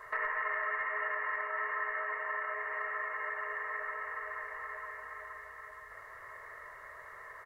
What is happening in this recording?
ice cave
A single percussive hit with reverb resembling an icy cavern.
cave, cold, hit, ice, reverb, single